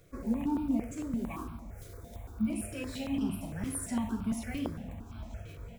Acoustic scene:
subway station